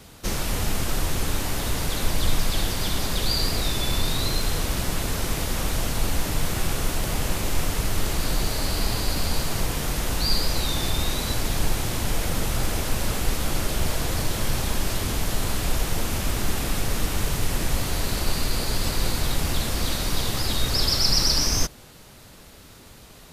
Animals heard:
Black-throated Blue Warbler, Eastern Wood pewee, Ovenbird, Pine Warbler